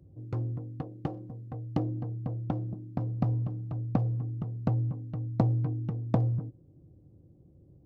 Shaman Hand Frame Drumming 01
Shaman Hand Frame Drumming
Studio Recording
Rode NT1000
AKG C1000s
Clock Audio C 009E-RF Boundary Microphone
Reaper DAW
frame, bodhran, drums, percussion, percs, percussive